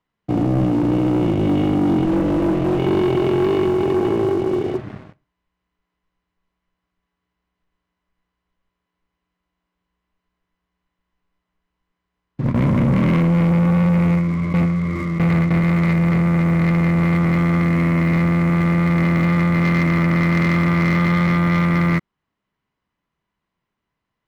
Throat Chakrah Meditation Recording
Just a raw recording I did of myself doing a short throat chakrah meditation.